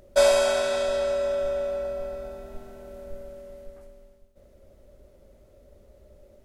open hat 1
Individual percussive hits recorded live from my Tama Drum Kit